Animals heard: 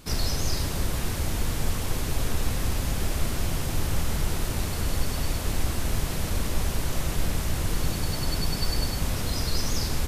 Dark-eyed Junco, Magnolia Warbler